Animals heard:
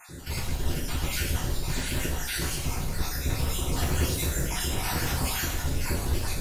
Golden-crowned Kinglet